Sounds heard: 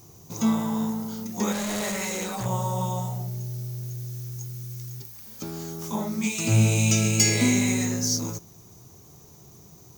acoustic guitar, guitar, plucked string instrument, musical instrument, music